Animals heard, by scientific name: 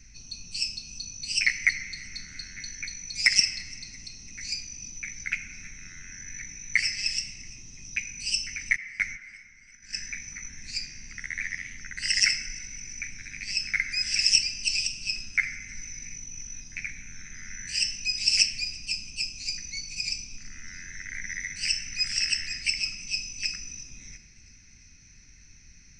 Dendropsophus minutus, Dendropsophus nanus, Pithecopus azureus